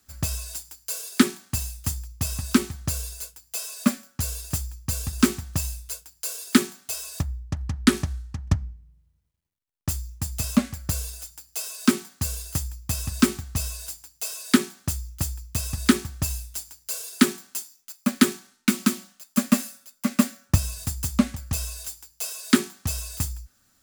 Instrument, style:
drum kit, hiphop